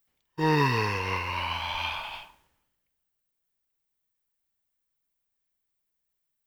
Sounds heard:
human voice